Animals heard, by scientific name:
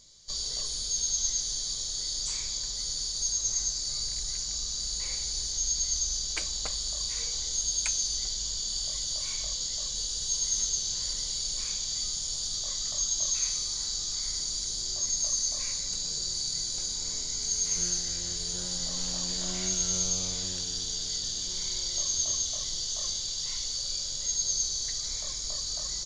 Boana lundii